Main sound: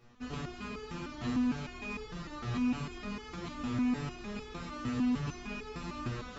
slide rail